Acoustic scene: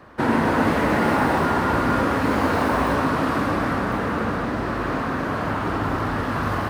residential area